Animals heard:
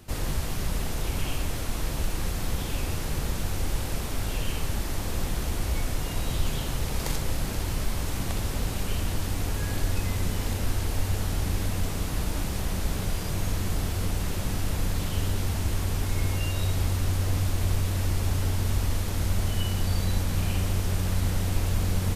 Hermit Thrush, Red-eyed Vireo